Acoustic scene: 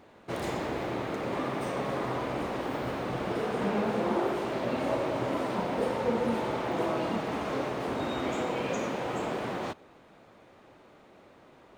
subway station